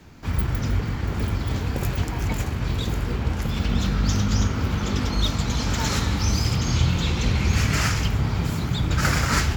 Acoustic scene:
park